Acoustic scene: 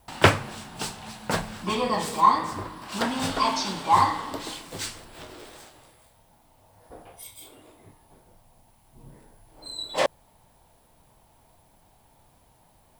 elevator